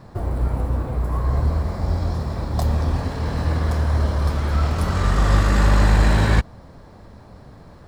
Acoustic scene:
residential area